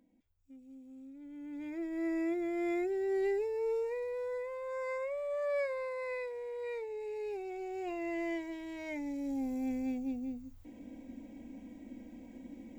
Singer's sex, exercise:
male, scales